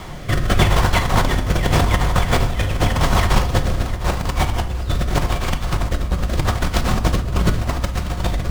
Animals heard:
Northern Cardinal